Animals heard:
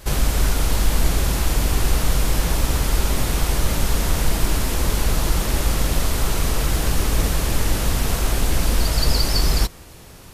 Black-and-white Warbler, Yellow-rumped Warbler